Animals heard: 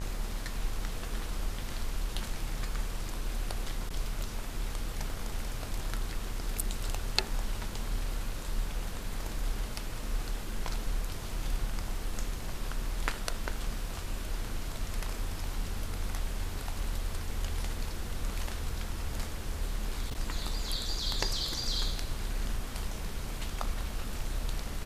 Black-and-white Warbler, Ovenbird